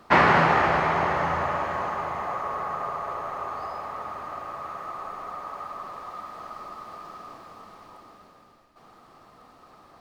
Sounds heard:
train, rail transport, vehicle